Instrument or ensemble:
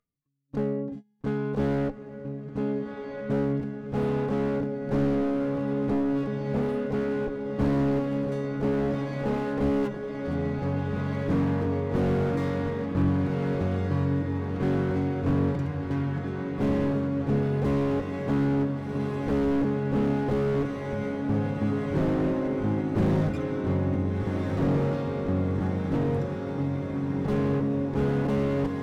acoustic guitar